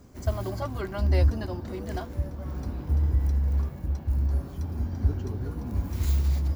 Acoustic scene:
car